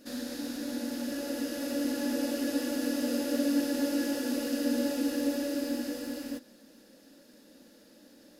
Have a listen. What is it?
An ethereal sound made by processing an acoustic sample.
scary, synthetic-atmospheres, blurred, atmospheric, spookey